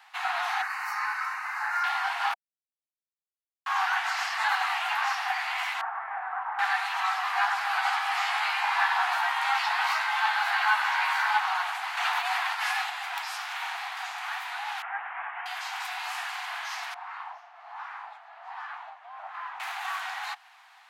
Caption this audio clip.
BUSY STREET CROWD AMBIENCE EXT BARCELONA 11 SEPT 2015 RADIO IN BACKGROUND
Busy street city ambience people Barcelona Catalunya
ambience, Barcelona, Busy, Catalunya, city, people, street